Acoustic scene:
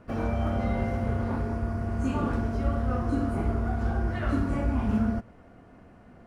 subway station